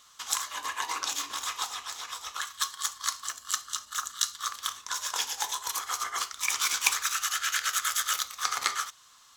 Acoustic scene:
restroom